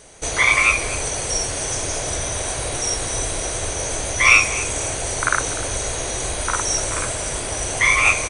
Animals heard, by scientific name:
Boana albomarginata, Phyllomedusa distincta